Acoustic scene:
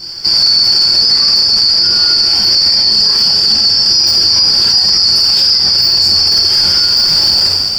crowded indoor